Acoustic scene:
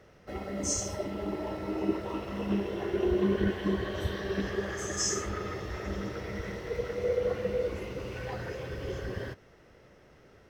subway